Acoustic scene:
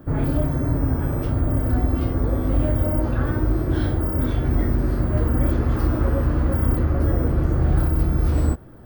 bus